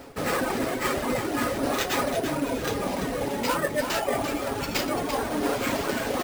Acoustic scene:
restaurant